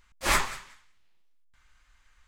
Mage Teleport Skill
curse, mage, magic, magician, skill, spell, telekinesis, teleport